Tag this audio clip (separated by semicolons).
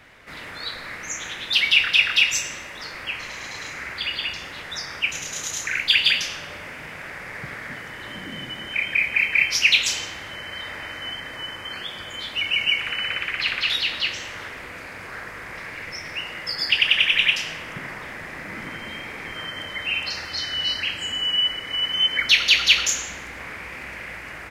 birds; frogs; night; summer